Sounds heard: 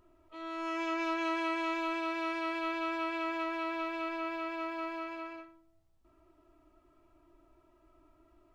bowed string instrument, musical instrument, music